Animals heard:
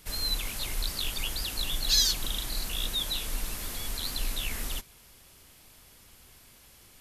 Eurasian Skylark, Hawaii Amakihi